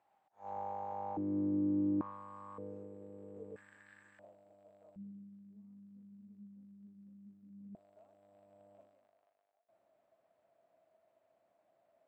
some "natural" and due to hardware used radio interferences